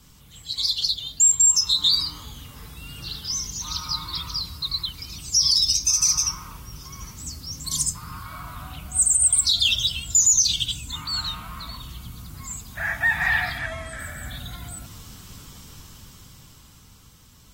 amb - outdoor rooster birds
ambiance, ambience, ambient, background-sound, birds, farm, field-recording, forest, galiza, nature, rooster, soundscape